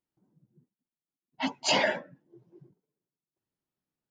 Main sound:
sneeze